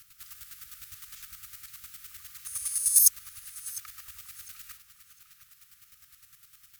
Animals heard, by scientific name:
Poecilimon artedentatus